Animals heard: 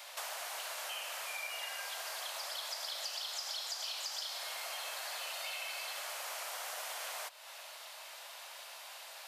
Hermit Thrush, Ovenbird, Unknown, Wood Thrush